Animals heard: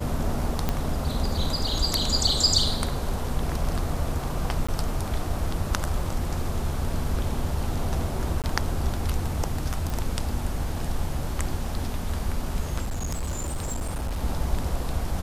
Blackburnian Warbler, Ovenbird